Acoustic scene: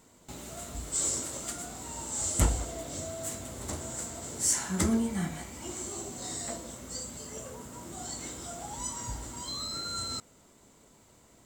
kitchen